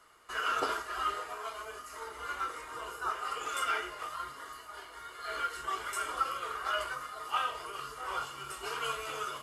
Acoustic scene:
crowded indoor